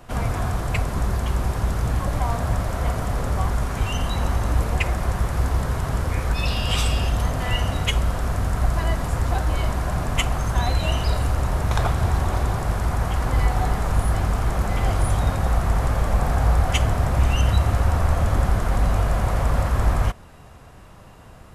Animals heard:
Common Grackle, Eastern Phoebe, Red-winged Blackbird, unidentified bird